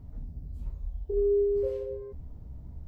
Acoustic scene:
elevator